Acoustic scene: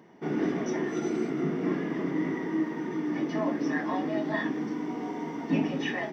subway